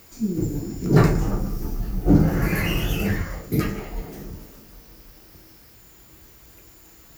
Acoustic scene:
elevator